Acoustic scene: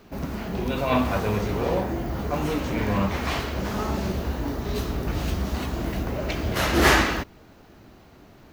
crowded indoor